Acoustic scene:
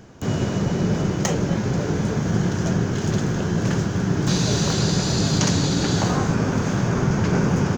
subway